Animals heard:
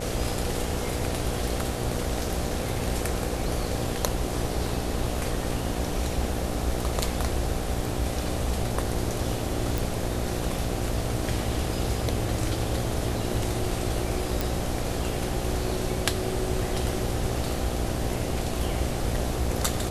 unidentified bird